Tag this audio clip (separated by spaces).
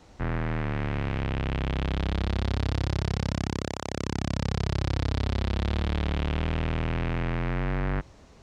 benjolin circuit electronic synth noise hardware analog